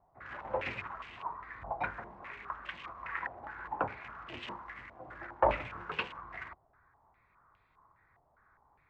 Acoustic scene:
kitchen